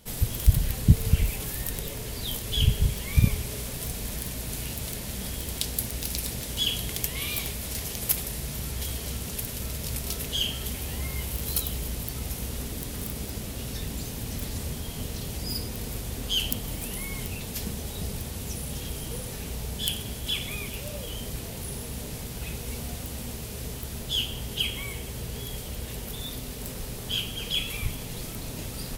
Jardim (garden)
Gravado nos jardins grande hotel de Araxá, MG. (Tauã grande hotel)
Gravado com celular Samsung Galaxy usando o App "Tape Machine Lite".
(Recorded with Samsung Galaxy using "Tape Machine" App for Android)
16 bit
Mono
262, agua, araxa, barreiro, flores, flowers, garden, grande-hotel, jardim, lagoa, nature, passaros, pond, taua-hotel, triangulo-mineiro